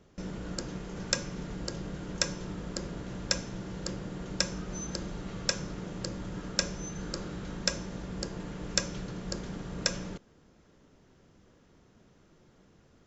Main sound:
valve